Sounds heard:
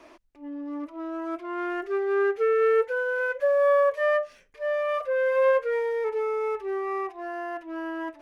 wind instrument and woodwind instrument, musical instrument, music